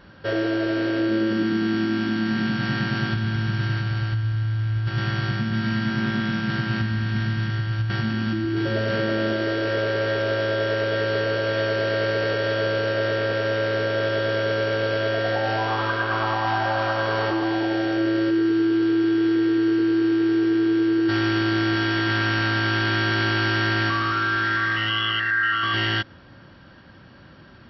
Feedbacking System Sqosc+pitch 16-Jul-2010 3
These sounds have been created in Ableton Live by a 'noise generating' VST which generates noise when fed any audio (or indeed, silence).
The audio signal then feedsback on itself. Sometimes some sort of filter was placed in the feedback loop and used to do filter sweeps.
I control some of the parameters in real-time to produce these sounds.
The results are to a great extent unpredictable, and sometimes you can tell I am fiddling with the parameters, trying to avoid a runaway feedback effect or the production of obnoxious sounds.
Sometimes I have to cut the volume or stop the feedback loop altogether.
On something like this always place a limiter on the master channel... unless you want to blow your speakers (and your ears) !
These sounds were created in Jul 2010.
chaos, chaotic, electronic, feedback, live-performance, noise, patterned-noise, random, self-generating, synthsized, unpredictable